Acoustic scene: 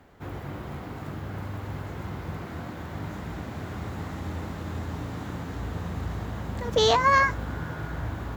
residential area